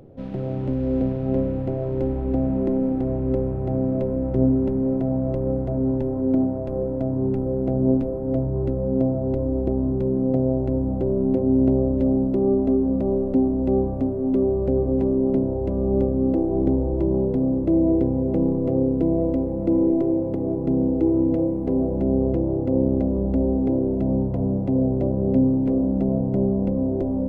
Evolving legato synthesizers accompanied by a warm flowing pad
and a subtle non-intrusive melody